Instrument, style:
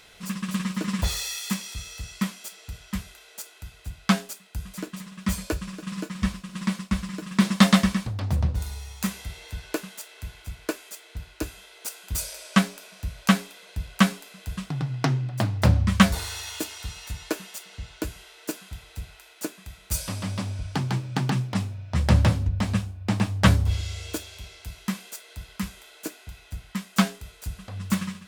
drum kit, latin